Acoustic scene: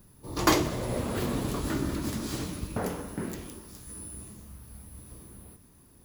elevator